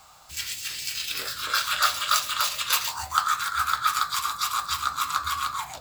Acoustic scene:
restroom